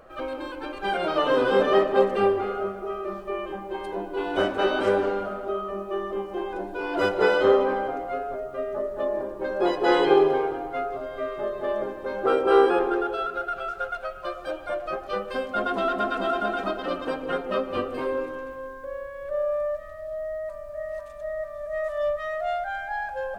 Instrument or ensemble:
wind octet